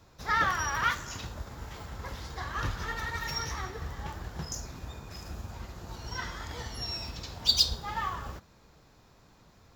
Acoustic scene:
park